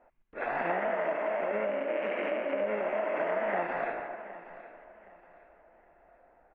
Magic Death
Evil being defeated.
monster, magic, death, evil, demonic